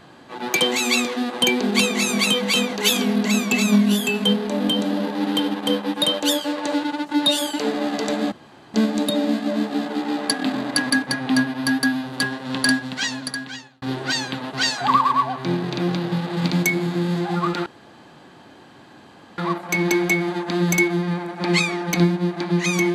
34th St Sound Installation Subway Take 2
Sounds of the art installation in 34th Street subway station as trains go past.
34th, ambience, ambient, art, atmosphere, city, field-recording, installation, new, noise, nyc, soundscape, street, subway, trains, york